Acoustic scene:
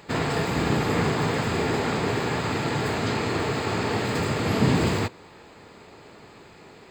subway